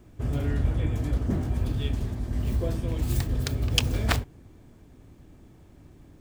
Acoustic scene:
crowded indoor